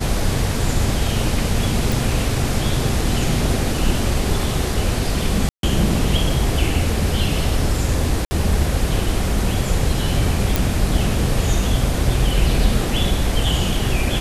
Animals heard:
Red-eyed Vireo, Scarlet Tanager